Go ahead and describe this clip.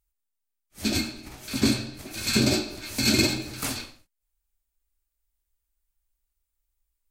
WC paper
This sound shows the noise that a roll of paper situated inside a metal case does when someone is taking and cutting it.
It was recorded in the toilets of Tallers building in Campus Poblenou, UPF.
campus-upf, Paper, WC, UPF-CS14, Toilet, Tallers